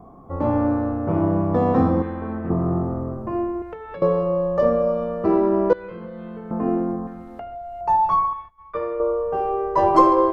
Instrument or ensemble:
solo piano